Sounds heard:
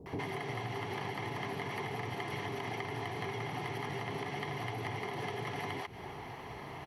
drill, power tool, tools